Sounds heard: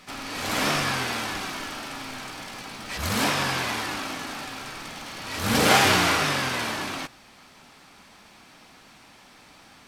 accelerating and revving and vroom, engine